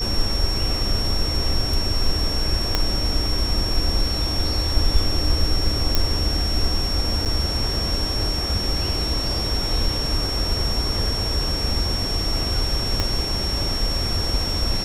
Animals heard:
Veery